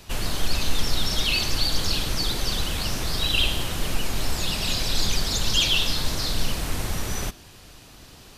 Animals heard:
Black-and-white Warbler, Black-throated Green Warbler, Chestnut-sided Warbler, Indigo Bunting, Ovenbird, Red-eyed Vireo